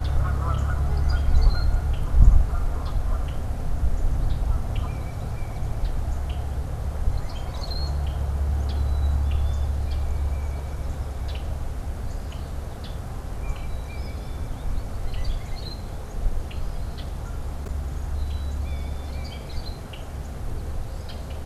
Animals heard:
Black-capped Chickadee, Canada Goose, Rusty Blackbird, Tufted Titmouse